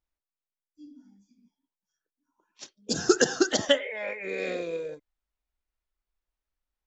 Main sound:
cough